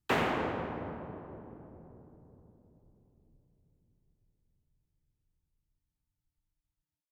Large Dark Plate 04
Impulse response of a large German made analog plate reverb. This is an unusually dark sounding model of this classic 1950's plate. There are 5 of this color in the pack, with incremental damper settings.
Impulse, IR, Plate, Response, Reverb